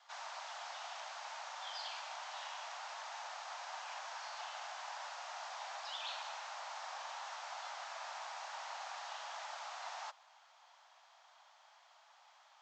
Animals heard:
Red-eyed Vireo